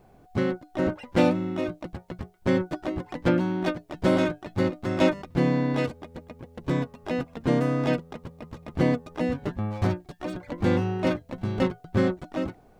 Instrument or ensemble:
acoustic guitar